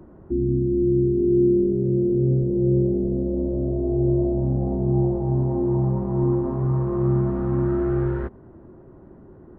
White wave
Made on a Waldorf Q rack.
ascending, drone, synthesizer, whitenoise